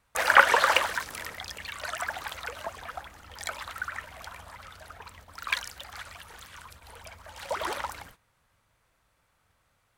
Lake Waves - 2014
Recorded on 3-20-2014 with 2 NT1A mics and a Tascam DR-680 (Busman mod). Mic angle/spacing: 120°/21cm. Mics were 2 ft above water. Recorded around 2 am while things were pretty quiet. Winds were light, temps ~50°F. South-west side of lake sam rayburn in east texas. Not much to say about this one, just some nice waves, not too many boats that night, turned out descent.
Downloaded version is full quality.
Enjoy!